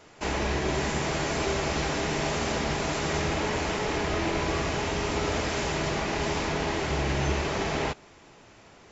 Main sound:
fan